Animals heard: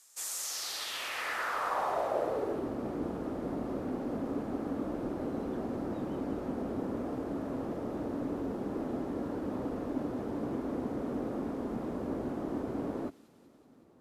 White-crowned Sparrow